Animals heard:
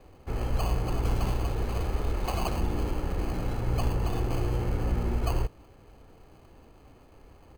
American Goldfinch, Black-capped Chickadee, Eastern Wood-Pewee